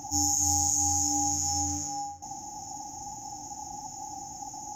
light-beam-1
Sounds used in the game "Unknown Invaders".
alien, space, ship